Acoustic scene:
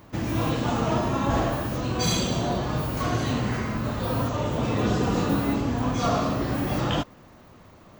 crowded indoor